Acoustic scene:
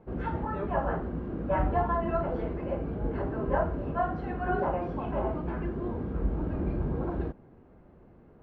subway